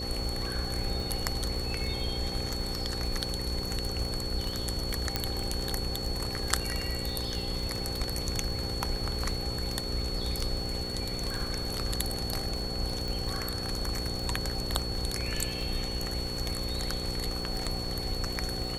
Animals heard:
Blue-headed Vireo, Northern Cardinal, Red-bellied Woodpecker, Wood Thrush